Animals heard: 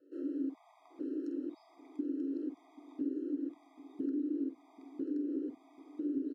Olive-sided Flycatcher, Yellow-bellied Flycatcher